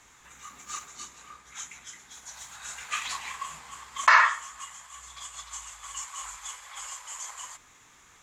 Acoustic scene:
restroom